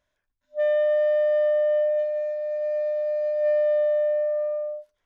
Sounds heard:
wind instrument and woodwind instrument, musical instrument, music